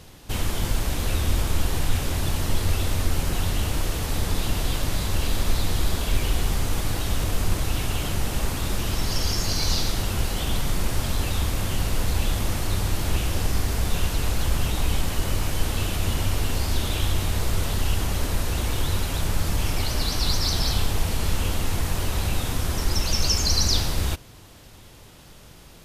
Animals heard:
Chestnut-sided Warbler, Ovenbird, Red-eyed Vireo